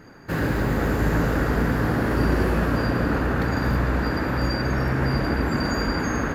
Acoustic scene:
street